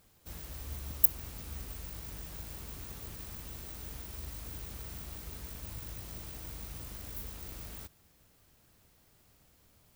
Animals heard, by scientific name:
Poecilimon ornatus